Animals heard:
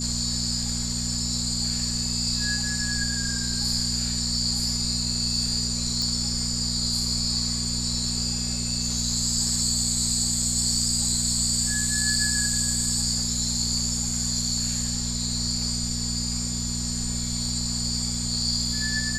Little Tinamou